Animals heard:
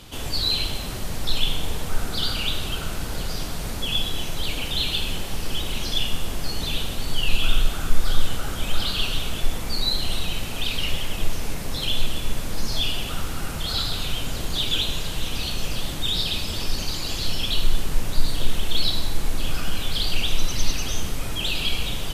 American Crow, Black-throated Blue Warbler, Chestnut-sided Warbler, Red-eyed Vireo